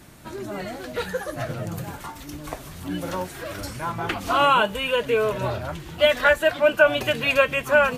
Nepalese voices
Conversations outside, recorded on iphone
field-recording, Nepal, voices, people